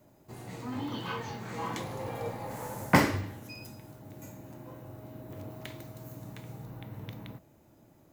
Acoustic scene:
elevator